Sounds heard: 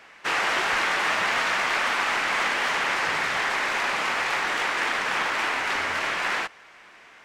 applause, cheering, shout, human group actions, human voice